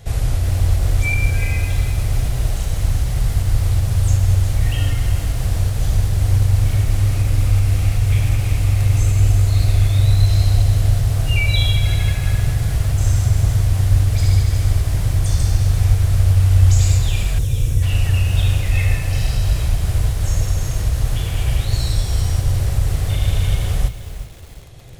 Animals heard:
Eastern Wood-Pewee, Wood Thrush